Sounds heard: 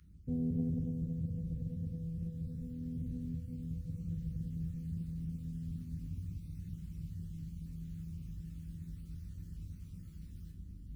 guitar, plucked string instrument, musical instrument, music